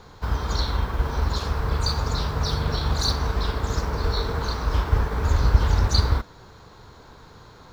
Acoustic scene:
park